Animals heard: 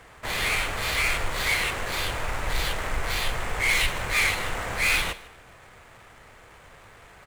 Steller's Jay